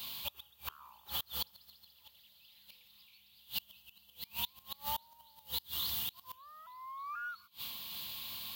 Kuikka / Black-Throated Loon / Arctic Diver
Kuikan huutoja kaukana, korahduksia. Taustalla pikkulintuja, hakkaamista ja kaukaista kuminaa.
Paikka / Place: Suomi / Finland / Puruvesi
Aika / Date: 05.06.1993